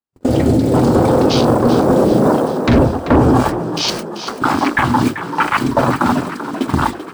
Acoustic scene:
kitchen